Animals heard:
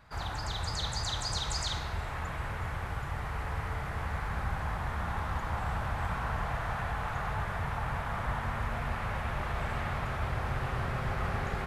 Northern Cardinal, Ovenbird